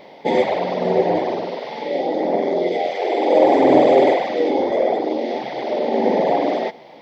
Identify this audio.
Weird ambient melody.
sci-fi, scary, space, weird, drone, ambient, industrial, atmosphere